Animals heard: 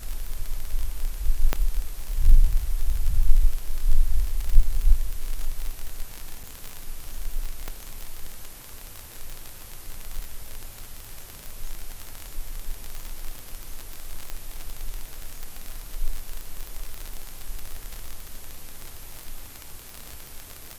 unidentified bird